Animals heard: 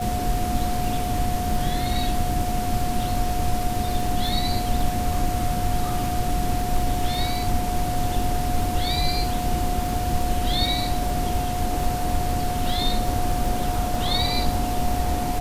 Hermit Thrush, Red-eyed Vireo